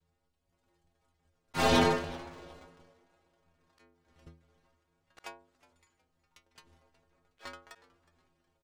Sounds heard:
gunshot and gunfire, explosion